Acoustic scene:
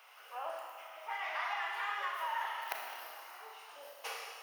crowded indoor